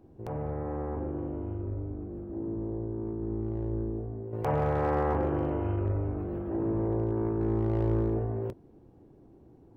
artificial machine noise looped